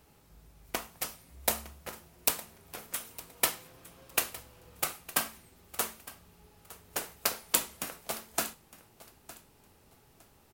foley for my final assignment, a little fight between two little guys